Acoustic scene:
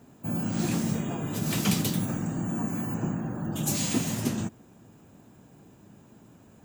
bus